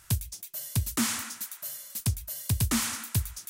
Dubstep Beat
techno, bass, hihats, dub, beat, bassdrum, drums, snare, combo, hihat, dubstep, wob, hi, electric, kick, hat, beats, snares, clap